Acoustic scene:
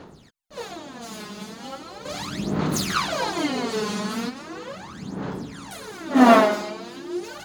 restaurant